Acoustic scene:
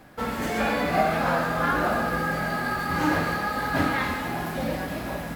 crowded indoor